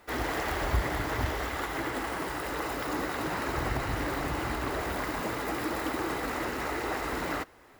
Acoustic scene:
park